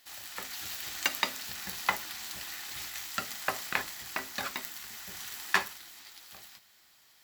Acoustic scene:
kitchen